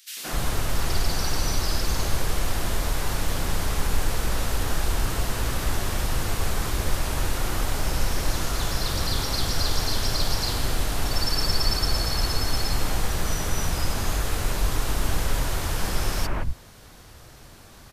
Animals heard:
Black-throated Green Warbler, Dark-eyed Junco, Ovenbird